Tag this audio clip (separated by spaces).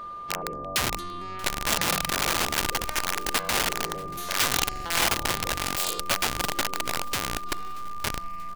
modular digital beat bass